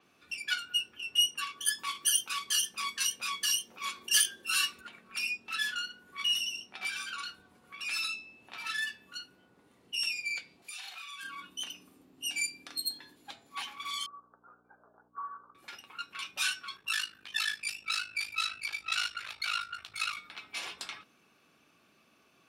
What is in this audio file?
Sonido de robot viejo y destartalado andando.
Solo para carcaza, no motor.
24-48